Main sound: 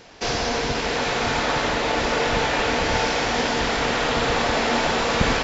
fan